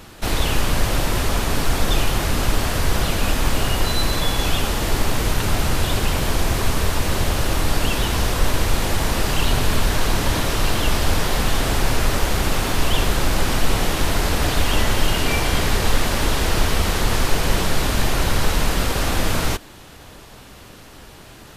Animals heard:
Hermit Thrush, Red-eyed Vireo